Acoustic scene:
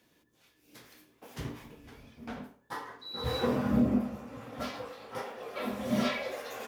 restroom